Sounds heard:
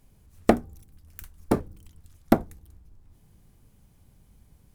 hammer, tools